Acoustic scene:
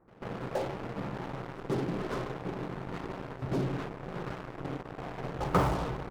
restroom